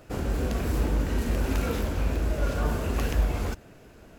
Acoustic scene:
subway station